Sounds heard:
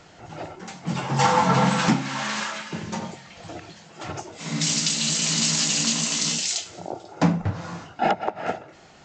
running water, toilet flushing